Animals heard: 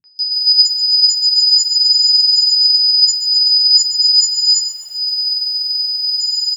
Dusky-capped Greenlet, Hauxwell's Thrush, Screaming Piha